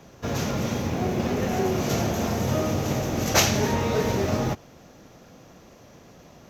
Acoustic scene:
crowded indoor